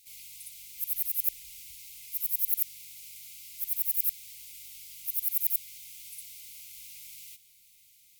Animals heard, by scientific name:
Platycleis albopunctata